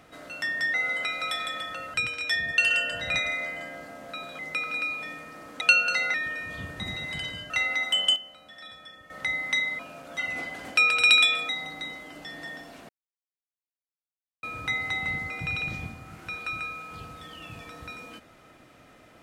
Garden chimes
Early March in South Yorkshire, close to the Moors of the Pennines. You may hear some of the wind noise as well as some of the garden birds in the background.
breeze, chimes, field-recording, rural-garden, sparrows